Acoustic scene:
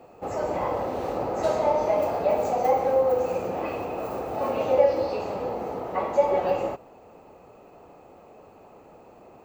subway station